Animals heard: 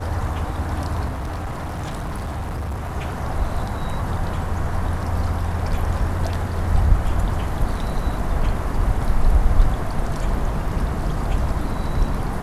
Common Grackle